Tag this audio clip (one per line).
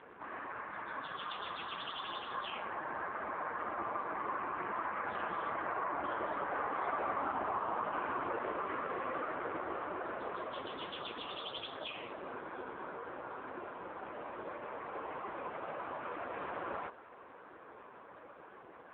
birds
car
city
city-ambience
neighbourhood
residential
suburb
suburban
suburbia
town
traffic